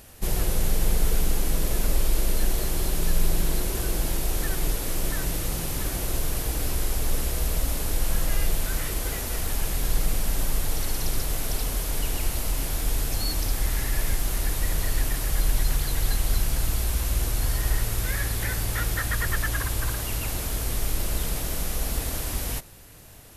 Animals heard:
Erckel's Francolin, Hawaii Amakihi, Warbling White-eye